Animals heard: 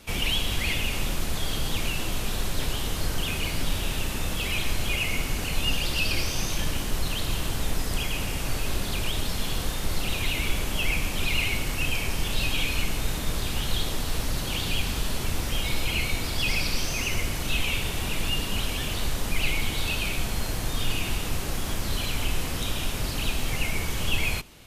American Robin, Black-capped Chickadee, Black-throated Blue Warbler, Red-eyed Vireo, Rose-breasted Grosbeak